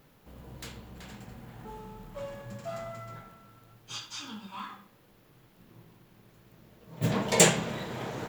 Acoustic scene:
elevator